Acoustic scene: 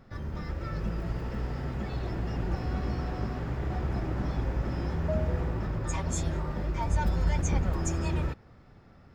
car